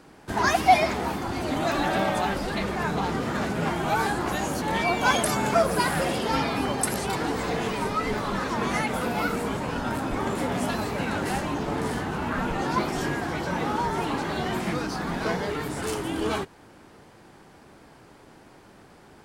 Playground Milton Park 1
Recording of loads of children and adults on a a playground.
Location: Milton Park, Cambridge, UK
Equipment used: Zoom H4 recorder
Date: 24/09/15
playground, children, play, talking, adults, kids